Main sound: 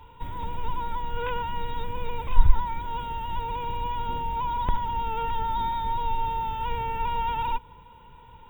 mosquito